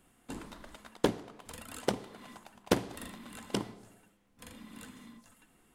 SoundScape GPSUK serin,tyler,archie final
galliard, soundscape